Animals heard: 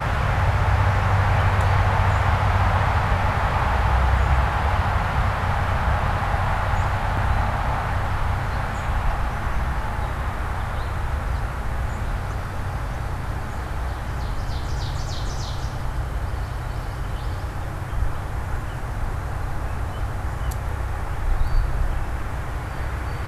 Gray Catbird, Ovenbird, unidentified bird